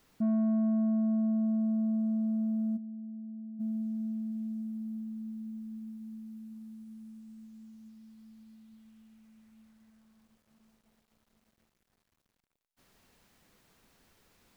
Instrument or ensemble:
vibraphone